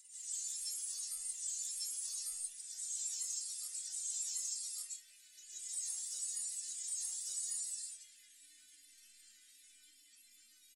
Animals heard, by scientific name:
Sorapagus catalaunicus